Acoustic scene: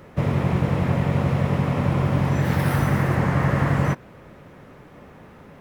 street